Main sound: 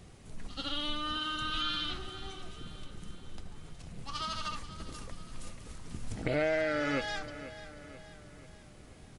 sheep or goat bleat